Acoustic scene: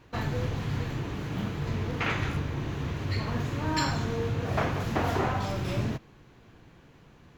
restaurant